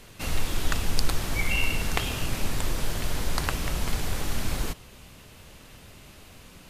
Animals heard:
American Robin, Red-eyed Vireo